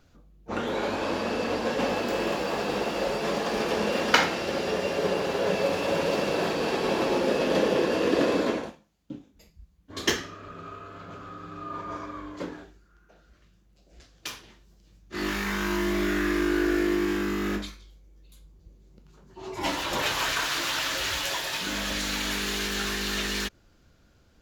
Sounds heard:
coffee machine, footsteps, light switch, toilet flushing